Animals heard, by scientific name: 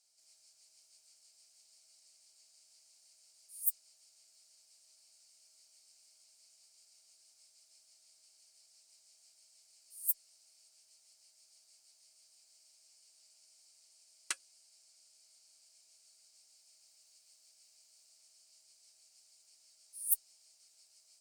Poecilimon affinis